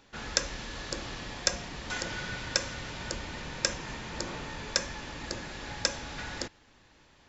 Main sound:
valve